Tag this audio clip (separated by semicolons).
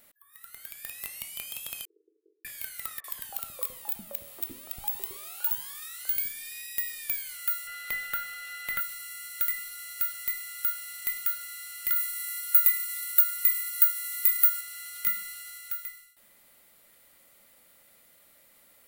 alesis; micron; synthesizer; blips